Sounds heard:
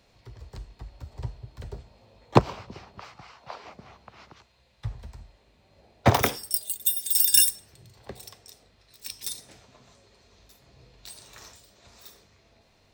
keyboard typing, keychain